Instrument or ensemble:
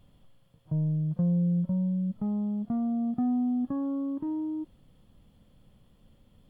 electric guitar